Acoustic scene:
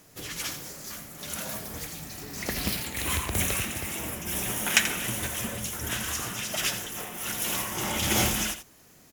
kitchen